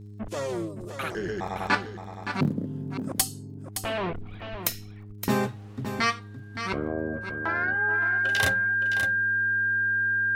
Home Recipe Collider 715
Chopped, levelled and ordered by length to make this mishmash of sound. Would love to hear if you use any of it in a beat!
Much love,